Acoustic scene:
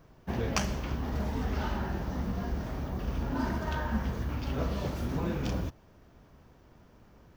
crowded indoor